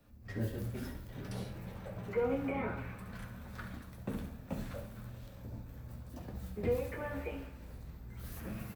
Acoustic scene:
elevator